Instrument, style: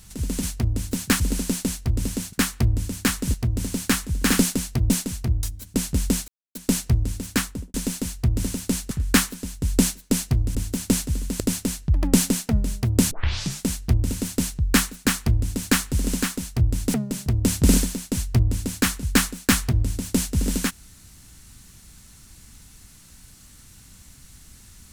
drum kit, latin